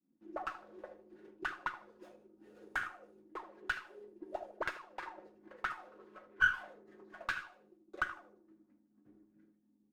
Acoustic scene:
kitchen